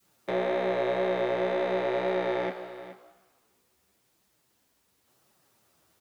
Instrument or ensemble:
accordion